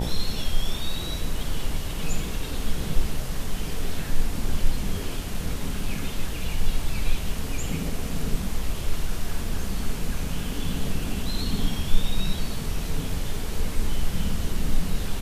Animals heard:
American Crow, Black-throated Green Warbler, Eastern Wood pewee, White-breasted Nuthatch